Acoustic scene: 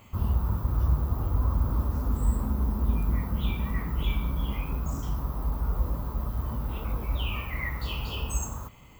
park